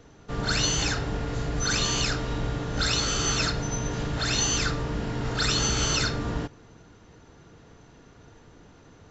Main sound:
slide rail